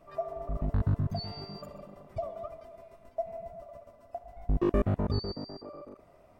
MS-Navas norm
Original Soundtrack composed & produced by Sara Fontán & Aalbers recreating a musical soundscape for the neighborhood of Navas from Barcelona.
Aalbers, Calidoscopi19, Music, Navas, OST, SaraFontan, Soundscapes